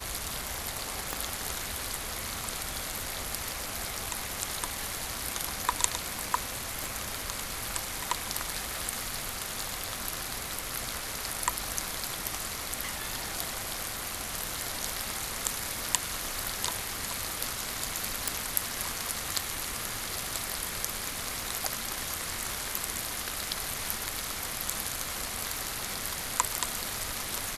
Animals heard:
Wood Duck